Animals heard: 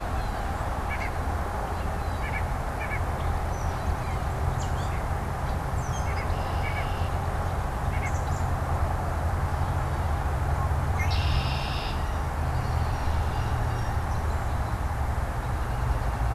Blue Jay, Gray Catbird, Red-winged Blackbird, White-breasted Nuthatch